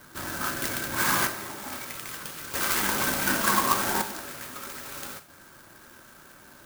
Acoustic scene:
restroom